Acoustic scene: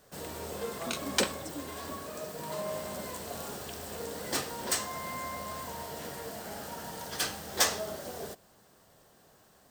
restaurant